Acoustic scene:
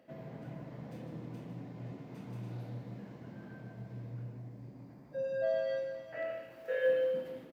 elevator